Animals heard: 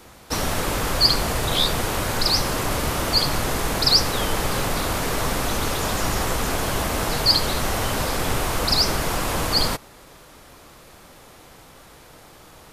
Dusky Flycatcher, MacGillivray's Warbler